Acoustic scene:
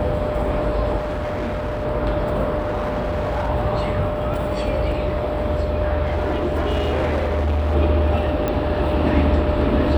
subway station